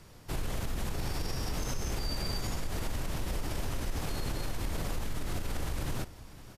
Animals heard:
Black-throated Green Warbler